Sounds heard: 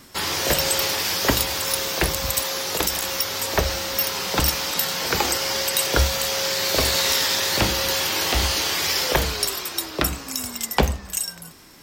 footsteps, keychain, vacuum cleaner